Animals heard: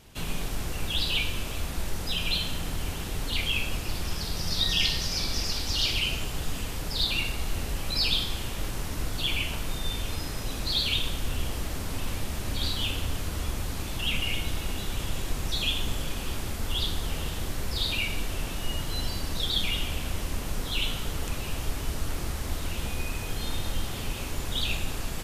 Hermit Thrush, Ovenbird, Red-eyed Vireo